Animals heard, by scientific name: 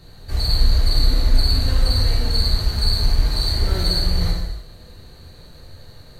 Gryllus pennsylvanicus